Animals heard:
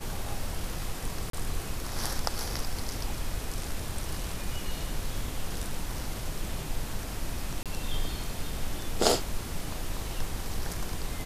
Hermit Thrush